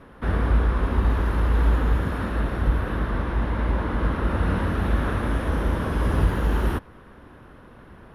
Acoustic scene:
street